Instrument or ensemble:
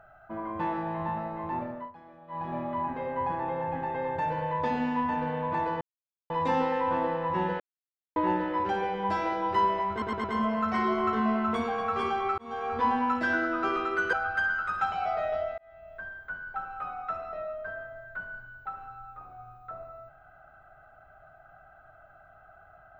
solo piano